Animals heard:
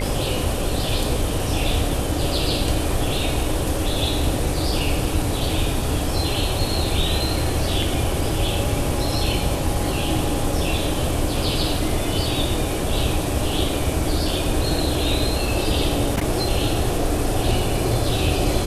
Eastern Wood-Pewee, Red-eyed Vireo